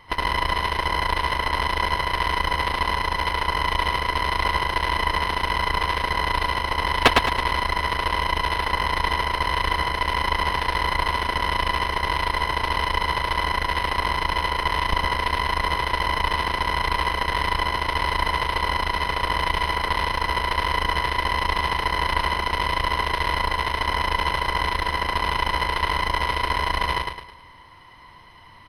SDR 2014-09-04 100KHz Clicks
This is one of multiple samples I have recorded from short wave radio, and should, if I uploaded them properly be located in a pack of more radio samples.
How the name is built up:
SDR %YYYY-MM-DD%_%FREQUENCY% %DESCRIPTION% (unfortunately I didn't get to put in the decimals of the frequency when I exported the samples T_T)
I love you if you give me some credit, but it's not a must.
radio, SDR, noise, Short-wave-radio